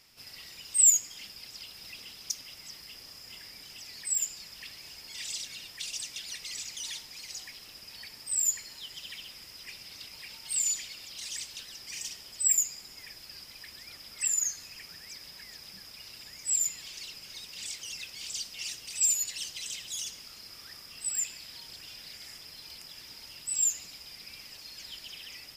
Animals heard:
Southern Black-Flycatcher, White-browed Sparrow-Weaver